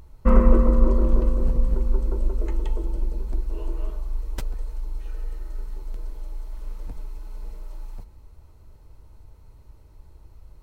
contact mic on satellite dish06
Contact mic on a satellite dish. Scraping my finger across the dish, then plucking the edge of it.